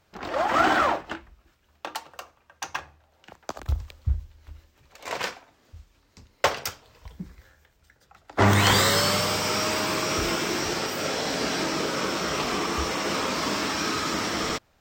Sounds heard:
footsteps, vacuum cleaner